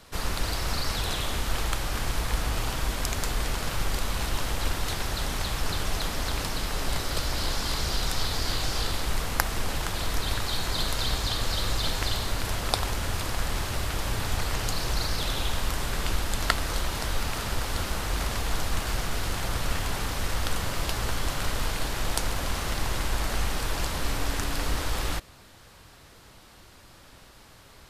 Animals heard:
Mourning Warbler, Ovenbird